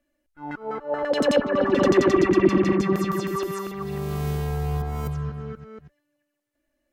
Synth In
Recorded from the Synthesizer
intro, synthesizer